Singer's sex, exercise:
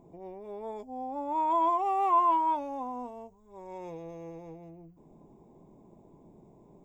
male, scales